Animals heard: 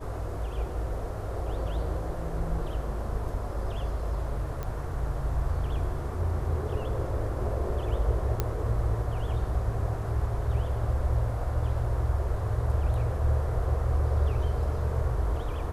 Red-eyed Vireo